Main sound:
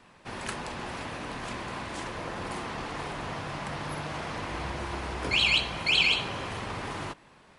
alarm